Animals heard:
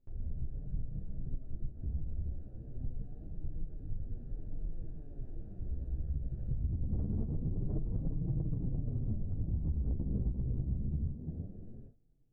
Canada Goose